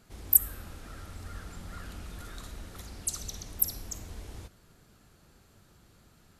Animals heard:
American Crow, Eastern Wood-Pewee